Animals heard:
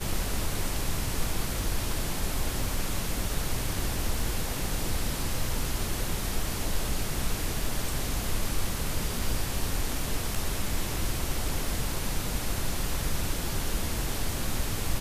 Black-throated Green Warbler